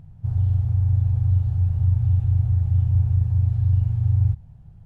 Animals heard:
Red-eyed Vireo